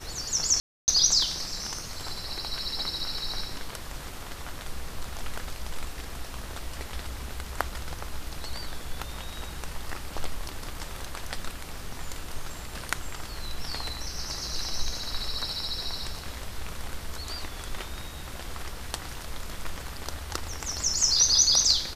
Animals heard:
Black-throated Blue Warbler, Blackburnian Warbler, Chestnut-sided Warbler, Eastern Wood pewee, Pine Warbler